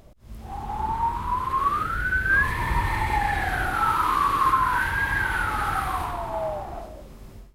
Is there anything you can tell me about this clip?
Whistling into the microphone to produce a wind sound
blow, gust, whistle, wind